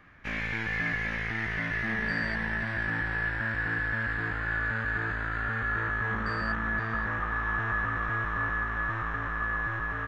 UFOs over Antarctica
UFOs are passing over Antarctica.
2 layered malstroem patches, faded in and faded out.